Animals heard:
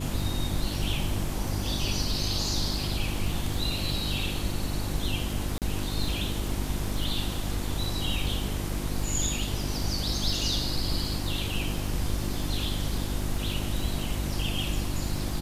Brown Creeper, Chestnut-sided Warbler, Eastern Wood pewee, Pine Warbler, Red-eyed Vireo